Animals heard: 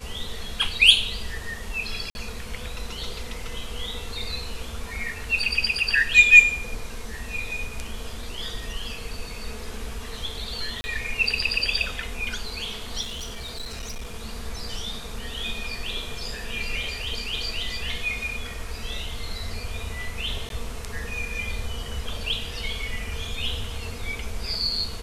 Apapane, Hawaii Akepa, Hawaii Amakihi